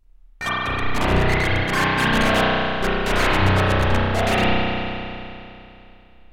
HMMM Narf
circuit-bent, coleco, core, experimental, glitch, just-plain-mental, murderbreak, rythmic-distortion